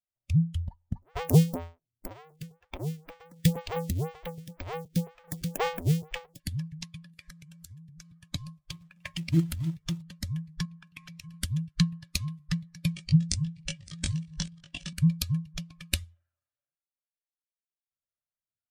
Just a short loop of my udu